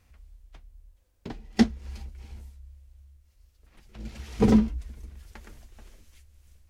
pushing a chair
pushing a wooden chair back for sitting or adjust it for dinner. maybe also for standing up or sitting down on a wooden chair.
seat, dragging, chair, wood, floor, sit-down, furniture